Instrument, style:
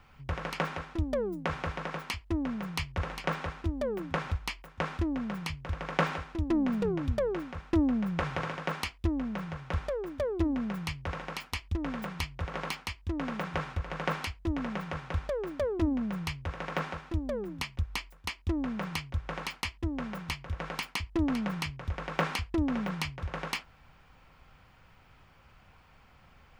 drum kit, latin